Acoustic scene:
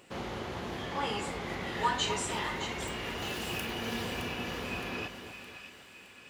subway